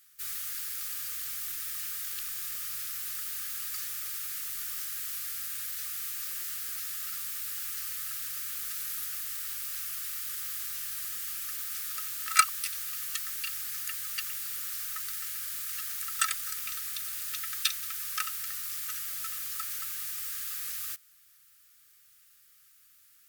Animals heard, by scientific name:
Tylopsis lilifolia